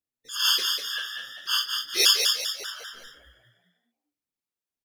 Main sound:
sniff